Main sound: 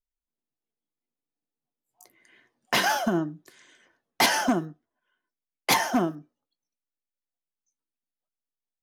cough